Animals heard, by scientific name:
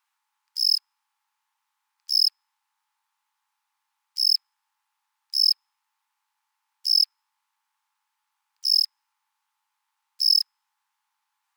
Gryllus assimilis